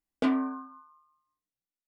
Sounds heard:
snare drum, drum, percussion, musical instrument, music